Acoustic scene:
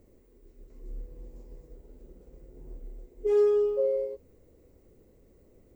elevator